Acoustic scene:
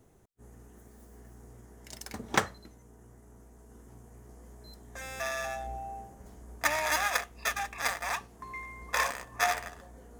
kitchen